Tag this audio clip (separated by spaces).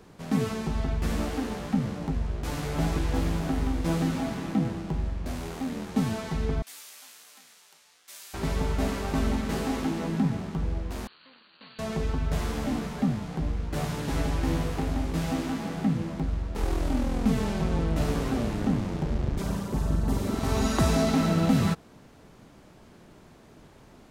80s 90s action adventure electro electronic gamedev games gaming hotline-miami indiedev indiegame miamivice music ndnn NeitherDaynorNight platformer retro retrowave song soundtrack synth Synthwave techno video-game